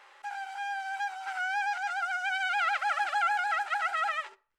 Playing the alto sax with vibrato with no mouthpiece, like a brass instrument.